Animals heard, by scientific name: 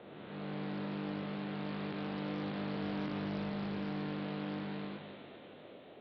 Tylopsis lilifolia